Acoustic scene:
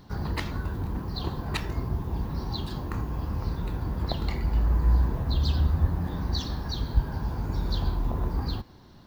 park